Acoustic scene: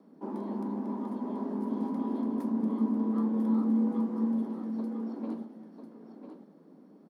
bus